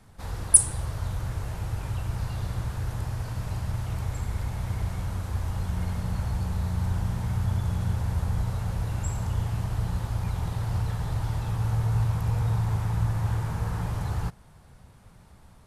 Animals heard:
Black-capped Chickadee, Ovenbird